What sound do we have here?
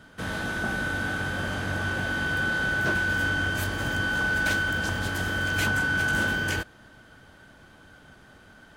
20091217.16.tram.platform
a clock strikes, then noise of tram arriving to platform. Voices, feet dragging, and noise of tram car waiting for departure. Street noise in background. Recorded in Seville (Plaza Nueva) during the filming of the documentary 'El caracol y el laberinto' (The Snail and the labyrinth), directed by Wilson Osorio for Minimal Films. Sennheiser MKH 60 + MKH 30 into Shure FP24, Olympus LS10 recorder. Decoded to Mid Side stereo with free Voxengo VST plugin.
field-recording, seville, clock, platform, voices, tram, steps